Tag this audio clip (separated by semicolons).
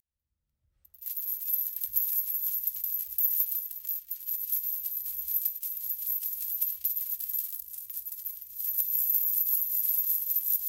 tiny; petit